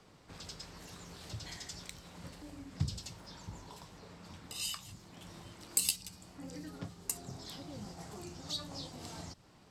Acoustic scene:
restaurant